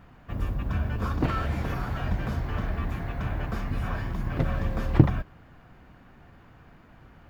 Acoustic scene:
car